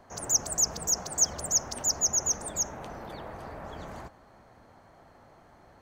Birds distantTraffic
Some birdsong with traffic in the background.
Zoom F8, Røde NTG4, Blimp
traffic, nature, field-recording, spring, birds, bird, park